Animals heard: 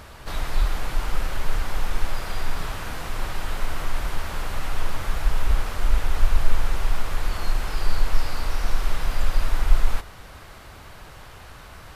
Black-throated Blue Warbler, Black-throated Green Warbler, Ovenbird